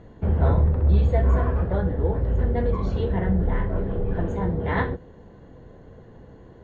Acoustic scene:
bus